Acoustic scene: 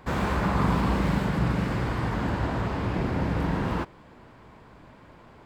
street